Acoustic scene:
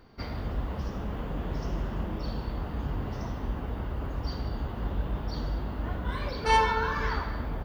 residential area